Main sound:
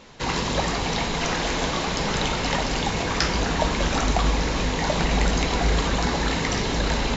pump